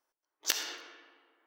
boosted flick clipper
A bit boosted flicking lighter sound
percussion, lighter, drum, industrial, hit, metal, field-recording, reverb, fire, foley, boost, house, percussive